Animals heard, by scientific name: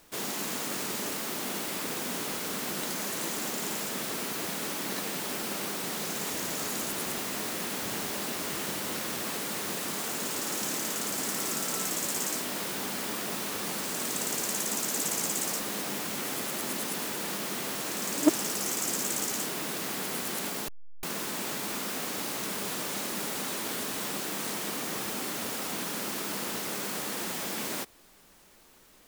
Chorthippus biguttulus